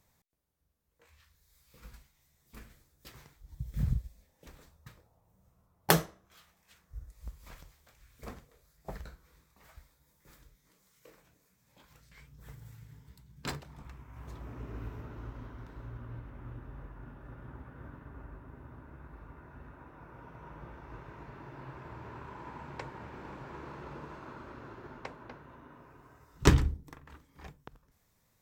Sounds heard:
footsteps, light switch, window open close